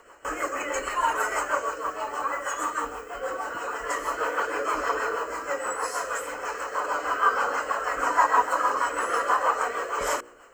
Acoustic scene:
cafe